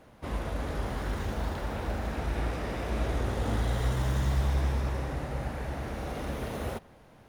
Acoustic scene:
street